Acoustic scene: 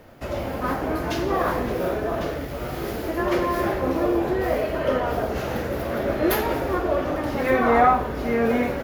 crowded indoor